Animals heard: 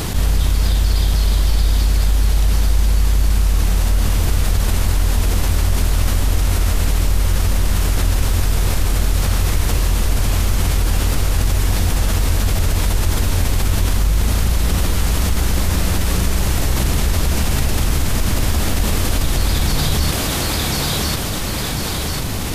Black-throated Green Warbler, Ovenbird